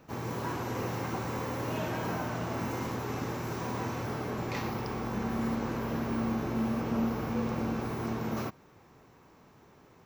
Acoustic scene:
cafe